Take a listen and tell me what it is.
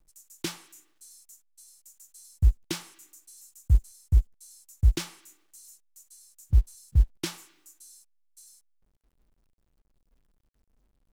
Taken from a our On road Bruce project, made to go along with a slap base line. Mixed nicely